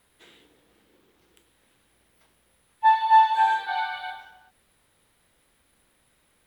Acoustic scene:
elevator